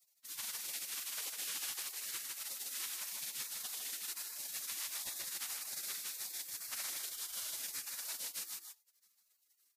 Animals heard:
American Robin